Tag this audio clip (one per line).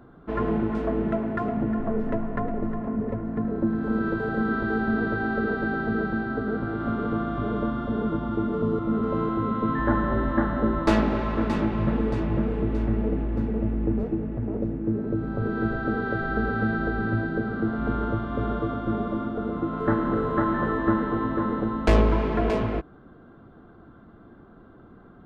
newage
electronic
electro
analog
sound-effect
phat
track
elektro
game
soundtrack
fx
noise
processed
filter
soundesign
synth
music